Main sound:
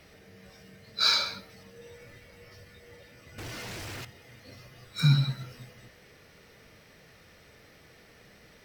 sigh